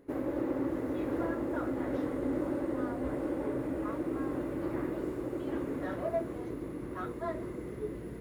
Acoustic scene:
subway